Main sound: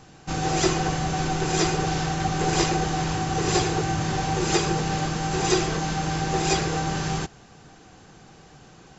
slide rail